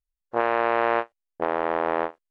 A fail sound I used in one of my animations.
Created in 3ML Piano Editor.